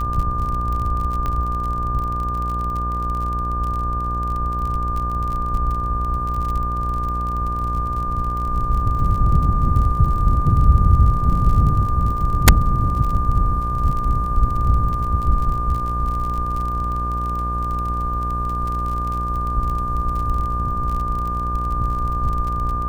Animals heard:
Canada Goose